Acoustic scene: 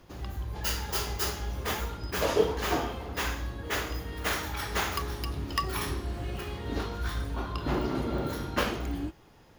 restaurant